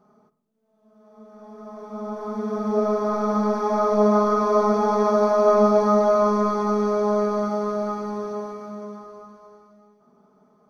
Melancholy Choir
Pad sound with a light, indifferent vocal quality.
pad, dark, ambient, dirge, soundscape, choir, vocal